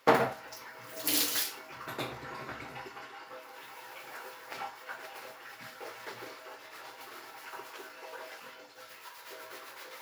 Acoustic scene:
restroom